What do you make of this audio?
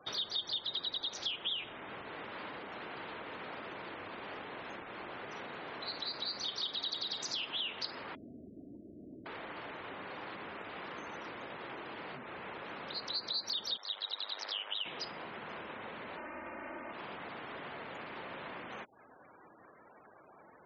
Recorded during a hike in the Pyrénees in France (summer 2016).
Fieldrecording, Bird, Chaffinch, Mountain